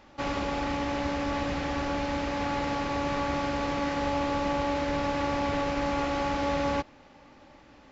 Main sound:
fan